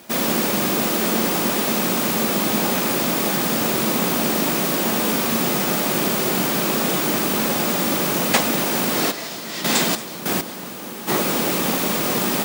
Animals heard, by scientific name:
Chorthippus eisentrauti